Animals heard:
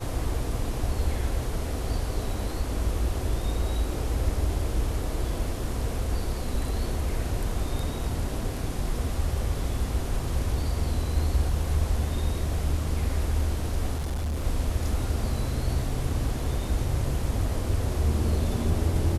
Eastern Wood-Pewee